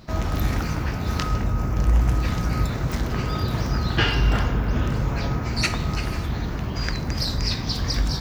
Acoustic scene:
park